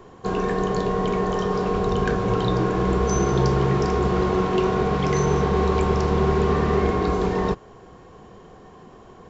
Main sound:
pump